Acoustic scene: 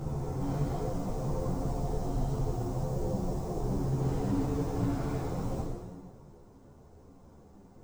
elevator